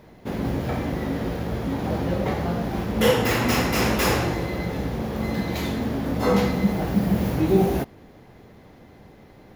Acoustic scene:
restaurant